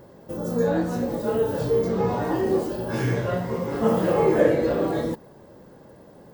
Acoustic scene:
crowded indoor